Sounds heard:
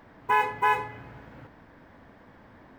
alarm, truck, motor vehicle (road), vehicle